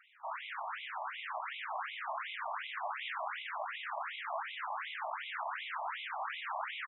This is a recording of a ship as it lies secured to the pier in the port of Antwerp at night. All lit up quietly humming and pulling the ropes. Notice a resonant tone at 300Hz that continuously fades in and out. Recorded with a Pearl MSH 10 mid-side stereo microphone to a Sound Devices 702.
machine, industrial, ship, outdoor, ambient, noise, harbor, machinery, drone, field-recording